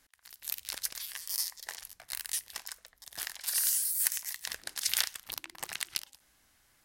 opening nuts
Opening a bag with nuts.
bag, nuts, open, opening